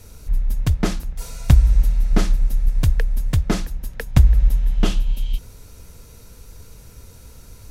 90 EQ slide break 1
Having experimented more, I created another break with LFO band frequencies adjusted to create a white noise type break. I then played them simultaneously and mixed one into the other to create the effect of moving the EQ in real time.
This is recorded at 90 bpm for the continuum 4 project. You can visit the thread here:
Here are the sounds used in the break: